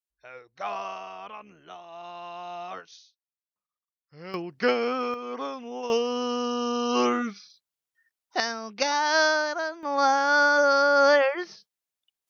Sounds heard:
singing, human voice